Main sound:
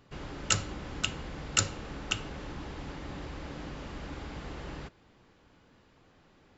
valve